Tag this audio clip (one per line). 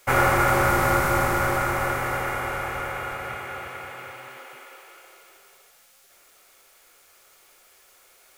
stereo
cymbal
drums